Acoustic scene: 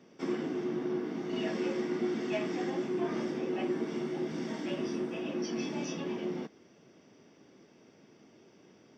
subway